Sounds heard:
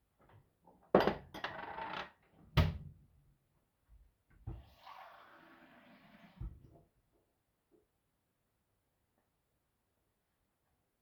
cutlery dishes, running water, wardrobe drawer open close